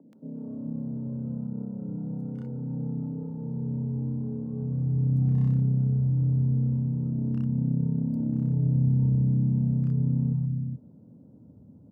a bass drone wich I made with serum and a bunch of effects